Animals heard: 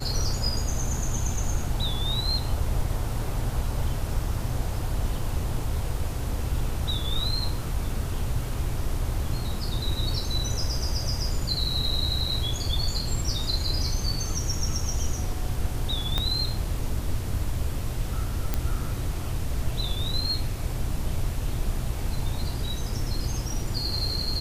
American Crow, Eastern Wood pewee, Winter Wren